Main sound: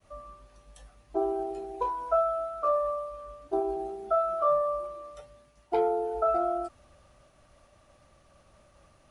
piano